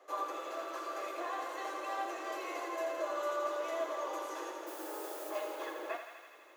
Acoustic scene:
car